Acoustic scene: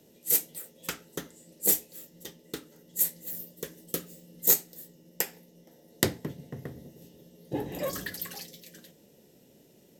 restroom